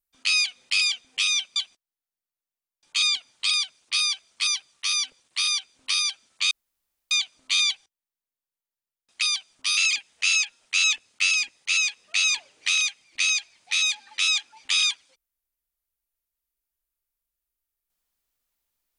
quero-quero
South american, south brazilian bird.
South, bird, brazilian